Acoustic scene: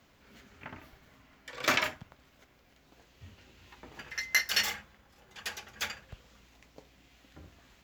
kitchen